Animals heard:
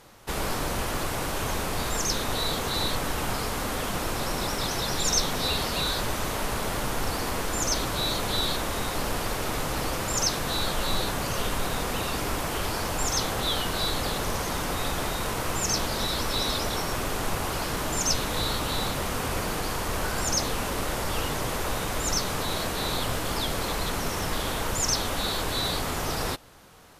Dusky Flycatcher, Green-tailed Towhee, MacGillivray's Warbler, Mountain Chickadee, Mountain Quail, Red-breasted Nuthatch, Western Tanager, Yellow-rumped Warbler